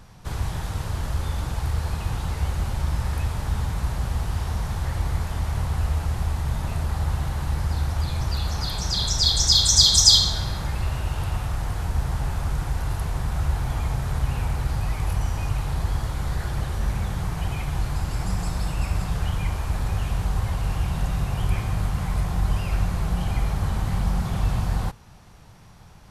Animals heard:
American Robin, Hairy Woodpecker, Ovenbird